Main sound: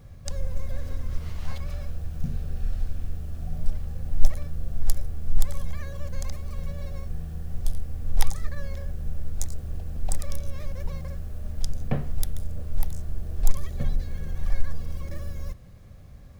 mosquito